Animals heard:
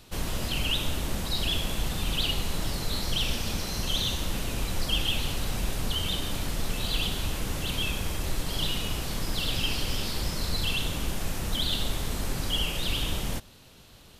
Black-throated Blue Warbler, Ovenbird, Red-eyed Vireo